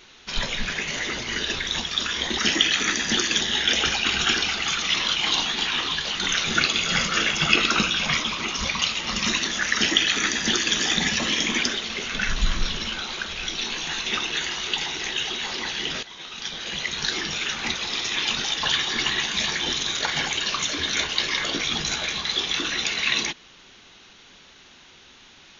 Field recordings of water source from south Spain. Galaroza, Huelva